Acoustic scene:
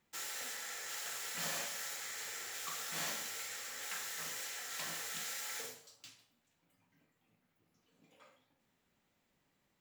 restroom